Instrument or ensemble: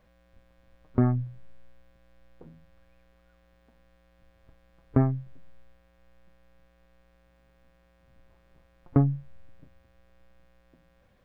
electric guitar